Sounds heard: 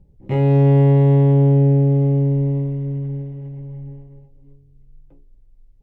bowed string instrument, musical instrument, music